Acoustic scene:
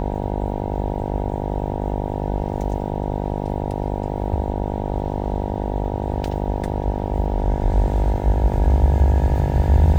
car